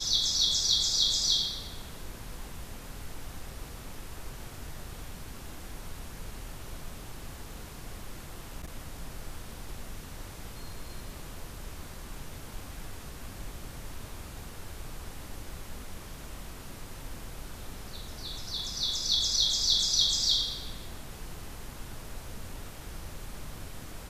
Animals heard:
Black-throated Green Warbler, Ovenbird